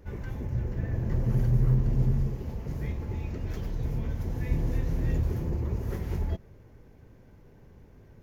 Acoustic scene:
bus